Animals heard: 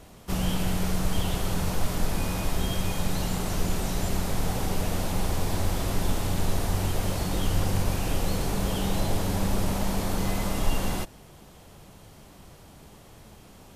Blackburnian Warbler, Eastern Wood pewee, Hermit Thrush, Scarlet Tanager